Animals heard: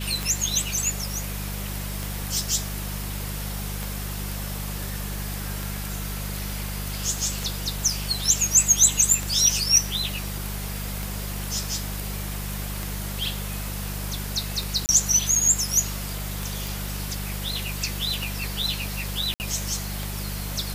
Red-rumped Swallow, Tawny-flanked Prinia